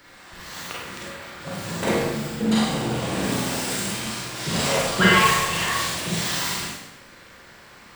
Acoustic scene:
elevator